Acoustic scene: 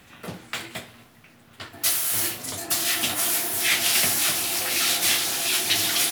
restroom